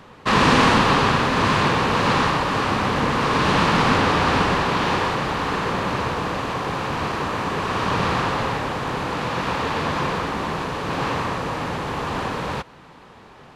A stormy wind recorded in Scotland.
gusts, storm, wilderness, howling, strong, gale